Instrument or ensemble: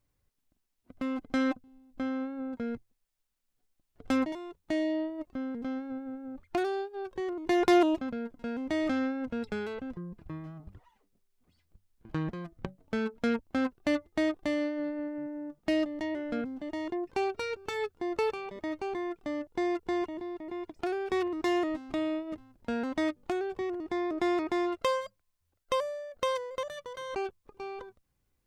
acoustic guitar